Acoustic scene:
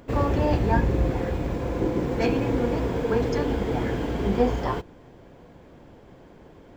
subway